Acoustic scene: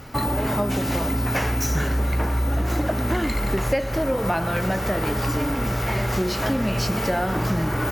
cafe